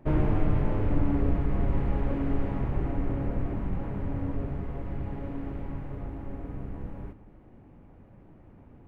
The dark side of the force just gets on going, grabs everything in it's path without the remorse to let go of what it got in it's grasp... Created with SampleTank XL and the Cinematic Collection.
panorama, disaster, dystophy, shock, horror, sceneario, madness, shiver, stinger